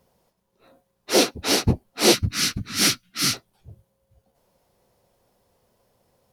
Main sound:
sniff